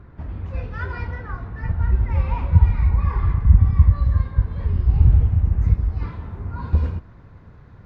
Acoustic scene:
residential area